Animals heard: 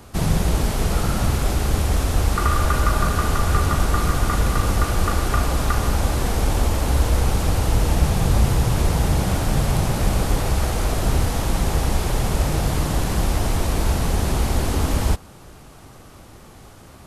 Yellow-bellied Sapsucker, unidentified bird